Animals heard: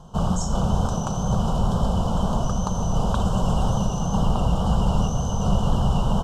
Rufous-capped Warbler